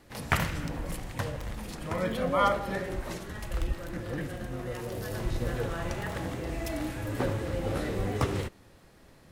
Calcata 220917 02 mod
It was a sunny day in Calcata, Italy, tiny amazing village caved in rocks where artists use to live and play football with their kids too. a boy and his dad hit the ball close to me, some not distant voices and restaurant noises.
football, playground, ball, summer, life, day, play, town, soccer, kids, Italy